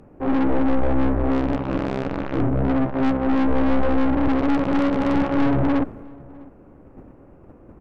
A dark ghostly sound.Made with Ableton.
ambient, dark